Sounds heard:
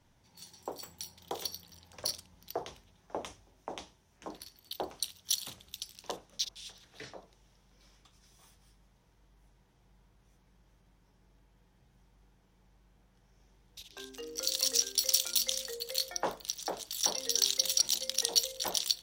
footsteps, keychain, phone ringing